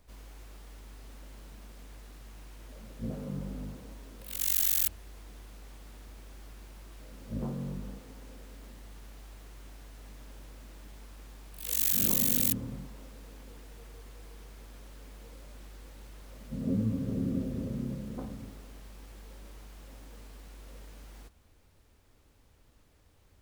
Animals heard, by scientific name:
Pachytrachis gracilis